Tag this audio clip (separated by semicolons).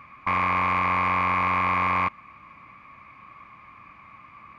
analog; micromoog; moog; noise; oscillator; raw; synth; wave; waveshape